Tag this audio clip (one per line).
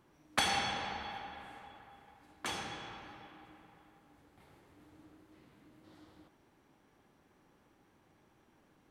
Surround
Doors
ATMOS
Jail